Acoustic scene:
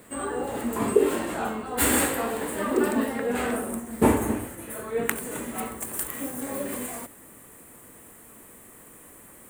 cafe